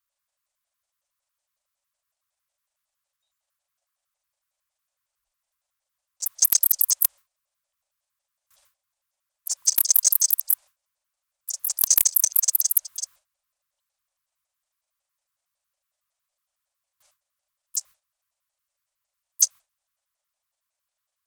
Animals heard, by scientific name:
Pholidoptera griseoaptera